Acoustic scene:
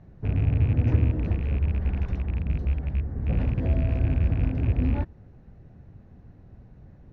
bus